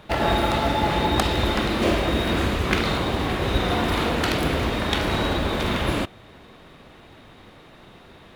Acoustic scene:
subway station